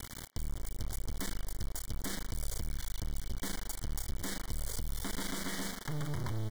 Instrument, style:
drum kit, hiphop